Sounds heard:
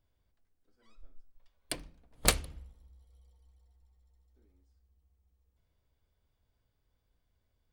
slam, door, wood, domestic sounds and home sounds